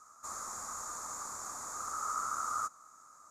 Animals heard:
Hairy Woodpecker